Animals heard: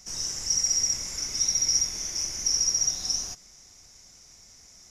Plumbeous Antbird